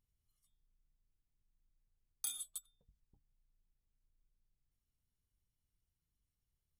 SHOT GLASS CLANKS
-Shot glass clanking and striking
clank, clanking, clanks, cup, glass, hit, hits, hitting, mug, shot, strike, strikes, striking